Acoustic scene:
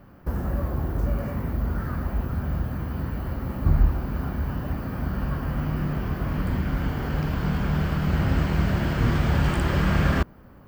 residential area